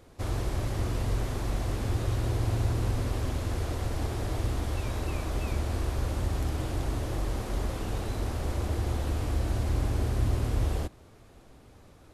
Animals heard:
Tufted Titmouse